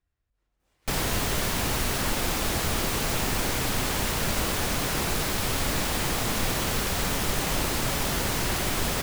bag down 5
Can be used as a body hit possibly.
bag, impact, rucksack, body-hit